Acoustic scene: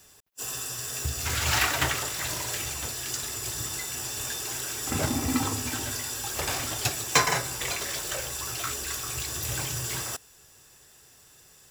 kitchen